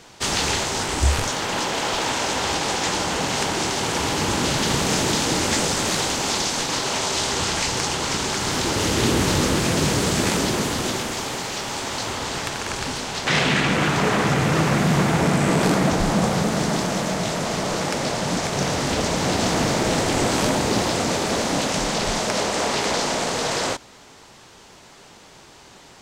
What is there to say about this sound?
A montage, originally made for a production of Shakespeare's "The Tempest" of a storm at sea. Wind, waves, thunderclaps and the sound of creaking timbers.
wind, shipwreck, creak, storm, tempest, waves, sea